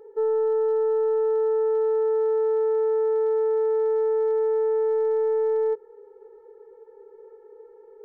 from low 55hz sound, to more simple 440hz sine sound.
made from 2 sine oscillator frequency modulating each other and some variable controls.
programmed in ChucK programming language.
programming, sci-fi, sine